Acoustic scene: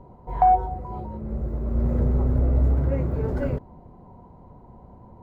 bus